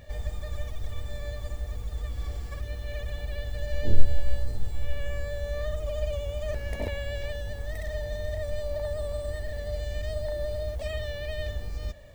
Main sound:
mosquito